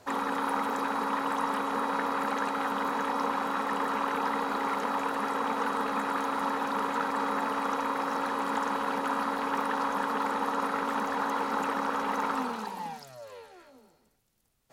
An electric foot massager. It makes a lot of small bubbles in a shallow pan of water. The electric motor makes a whine. For this sample the unit was remotely turned on and off, so there is no switch noise.